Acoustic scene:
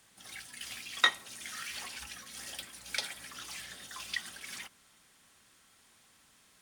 kitchen